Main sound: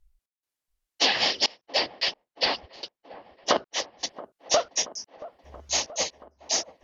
sniff